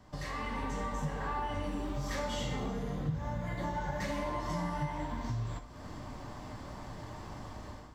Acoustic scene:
cafe